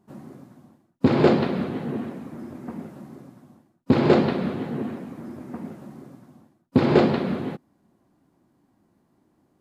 1 Minute sample loop of a fireworks explosion field recording, Easter Saturday, Neutral Bay, Sydney, Australia.